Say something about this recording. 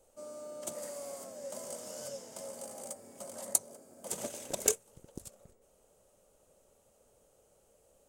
DVW500 unthreading tape into the cassette, ejecting cassette.
The end sounds a bit rough as the mics were pushed out of the enclosure by the ejecting cassette... :-)
This sample is part of a set featuring the interior of a Sony DVW500 digital video tape recorder with a tape loaded and performing various playback operations.
Recorded with a pair of Soundman OKMII mics inserted into the unit via the cassette-slot.